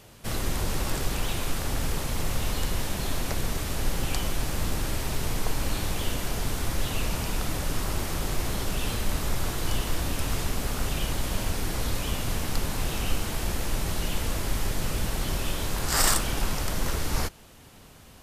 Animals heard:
Red-eyed Vireo